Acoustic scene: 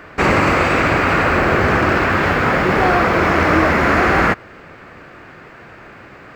street